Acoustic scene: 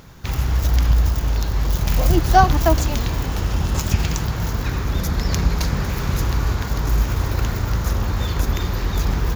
residential area